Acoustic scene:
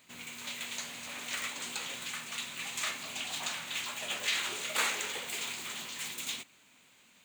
restroom